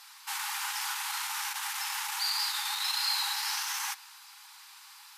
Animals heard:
Black-throated Blue Warbler, Eastern Wood pewee